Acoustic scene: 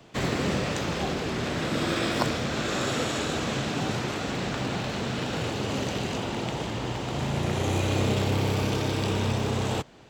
street